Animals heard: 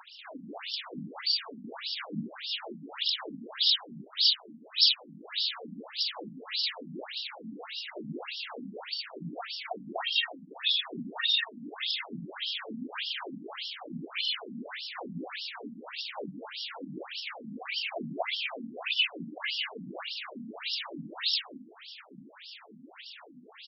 Black-and-white Warbler, Black-throated Green Warbler, Blue Jay, Hairy Woodpecker, Ovenbird, Red-breasted Nuthatch, Rose-breasted Grosbeak, Wood Thrush